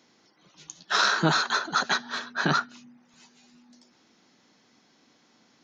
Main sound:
laughter